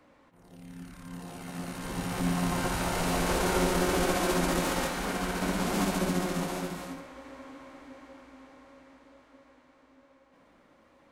Sci-Fi - Effects - Ambience, interference 03
cinematic, whoosh, charging, sfx, buzzing, power, ui, circuits, field-recording, fuse, interface, space, Sound-design, soundscape, spaceship, neon, drone, noise, interference, engine, sci-fi, hum, scifi, Sound-Effect, swoosh, ambience, futuristic, electricity, buzz, transition